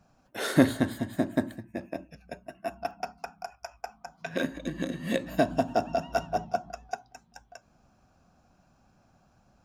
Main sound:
laughter